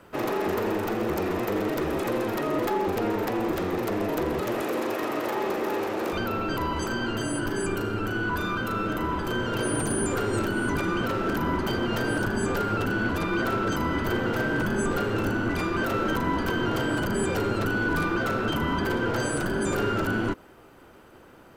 Driving rhythm created by dpo mapped through QMMG in lo-pass mode. Special effects through Mimeophon Erbe-Verb and Echophon. X-PAN shifts the pan (before the sh-t hits it). Sock it to me... and enjoy!